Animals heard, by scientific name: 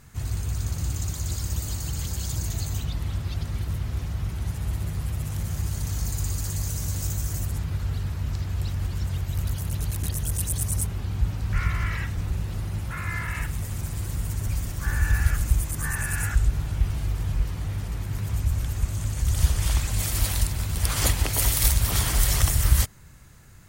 Chorthippus biguttulus